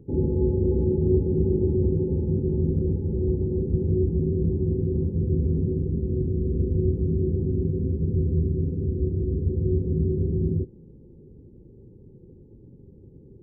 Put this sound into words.
Horror ambient created to bring an empty and scary feeling to a project. Created with a synthesizer, recorded with MagiX studio, edited with MagiX studio and audacity. Enjoy!